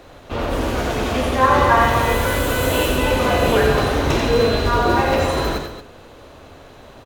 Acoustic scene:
subway station